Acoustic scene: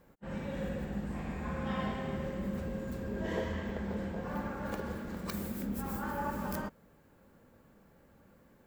elevator